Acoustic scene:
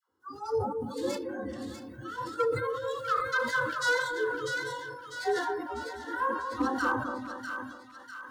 residential area